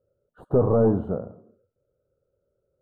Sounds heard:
human voice